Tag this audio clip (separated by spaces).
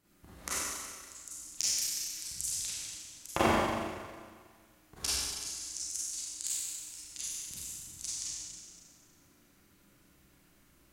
game rolling die dice roll board